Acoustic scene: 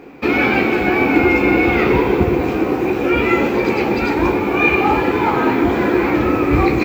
park